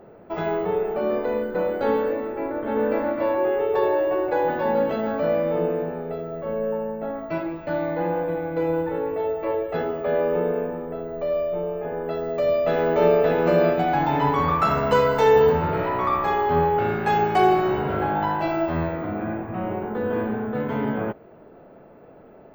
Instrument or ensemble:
solo piano